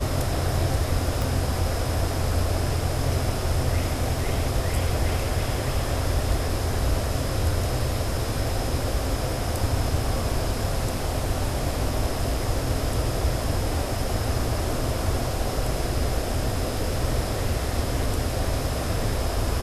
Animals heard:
Northern Cardinal